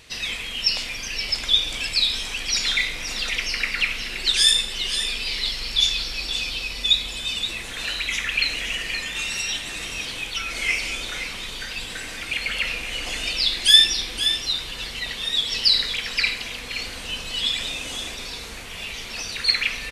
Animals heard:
Apapane, Hawaii Amakihi, Iiwi, Omao